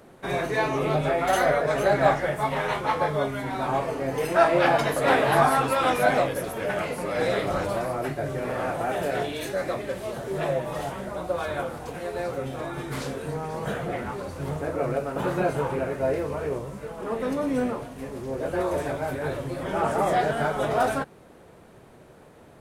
Recording made with Zoom H4 at the canteen in Barcelona, Spain.